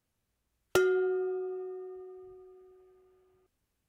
hit a pan